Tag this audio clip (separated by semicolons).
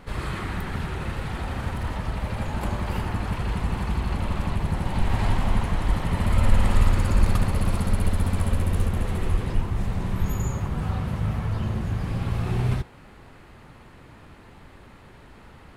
Berlin; Park; Field-Recording